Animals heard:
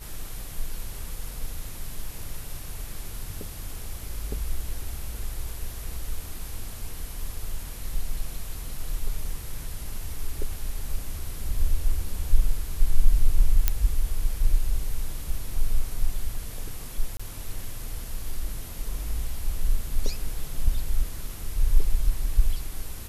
Hawaii Amakihi